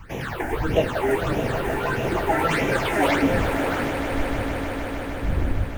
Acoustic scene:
residential area